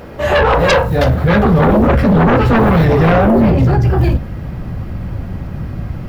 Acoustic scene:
elevator